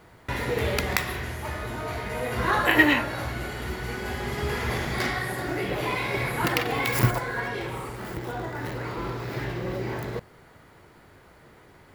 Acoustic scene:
crowded indoor